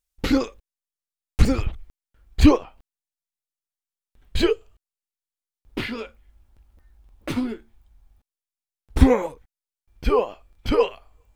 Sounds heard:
human voice